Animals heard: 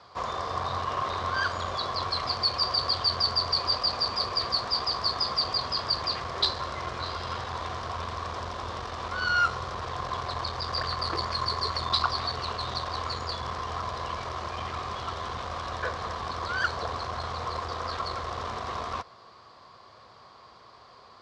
Red-winged Blackbird, Wood Duck